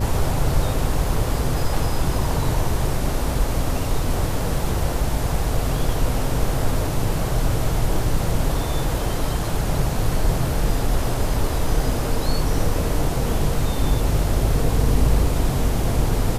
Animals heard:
Black-capped Chickadee, Black-throated Green Warbler